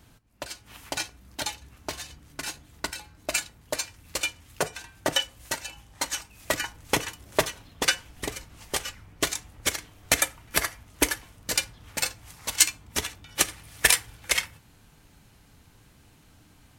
Garden Shovel
Spitting with shovel in soil, gardening